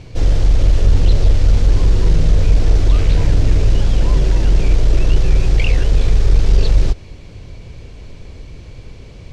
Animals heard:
Eurasian Skylark, House Finch, Red-billed Leiothrix